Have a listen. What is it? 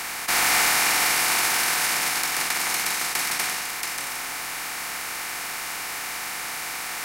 Windows being broken with various objects. Also includes scratching.